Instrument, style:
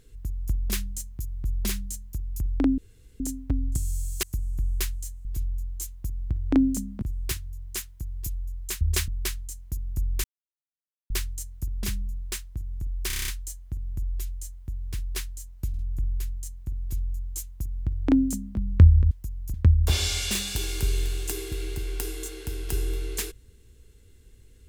drum kit, latin